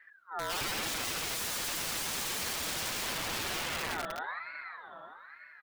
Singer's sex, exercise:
male, scales